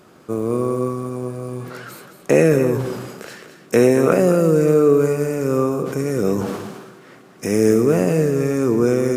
Brazilian Dream
Recorded on October 14, 2014. I had a dream that I was in a huge stadium in Brazil and a band with three women were singing on stage - and this is the chorus from the song, which I recorded in my voice on my iPhone as soon as I woke up.